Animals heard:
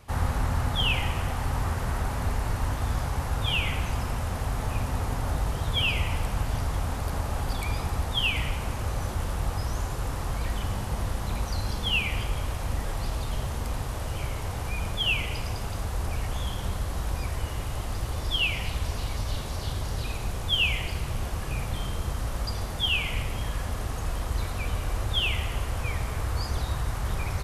Gray Catbird, Ovenbird, Veery